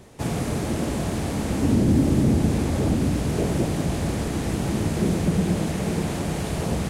Some more nice thunderclaps from the same storm.
1:18 - Recorded July 1988 - Danbury CT - EV635 to Tascam Portastudio.
field-recording, soundeffect, thunder, thunderstorm